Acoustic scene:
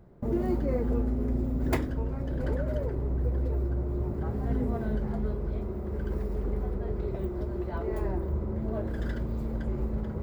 bus